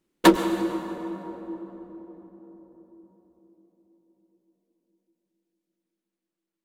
Light Switch of doom
A large light source being switched on in a strange dig site
chamber, large, light, switch